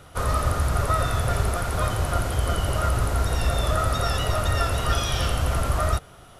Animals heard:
Blue Jay, Canada Goose